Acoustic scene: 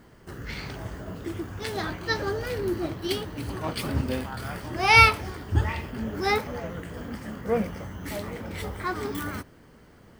park